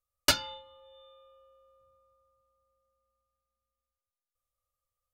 Shovel Thwack 1
Garden Shovel clanging as it is struck. I needed the sound of someone getting hit over the head with a shovel for a theatrical production [ Fuddy Meers ]. I recorded my garden shovel as I struck it with my shoe; quite effective.
clang, sfx, twang, shovel, hit, metal, whack, thwack, foley, garden